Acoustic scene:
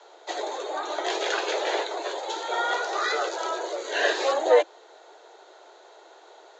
residential area